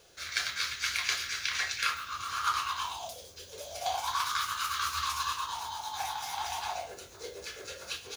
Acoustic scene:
restroom